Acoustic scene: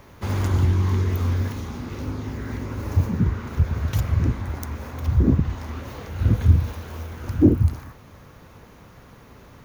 residential area